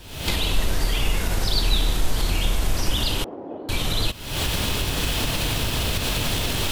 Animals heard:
Red-eyed Vireo, Rose-breasted Grosbeak